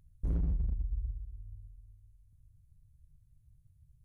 bass drum
Japan, bass, ancient, drum, Japanese, start, war